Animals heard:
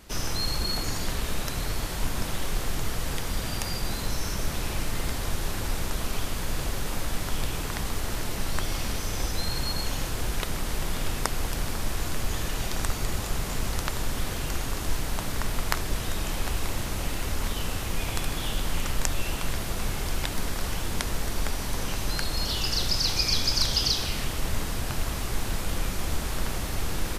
Black-throated Green Warbler, Eastern Wood pewee, Ovenbird, Scarlet Tanager